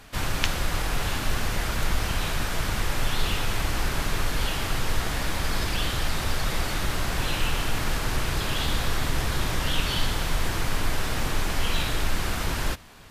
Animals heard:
Red-eyed Vireo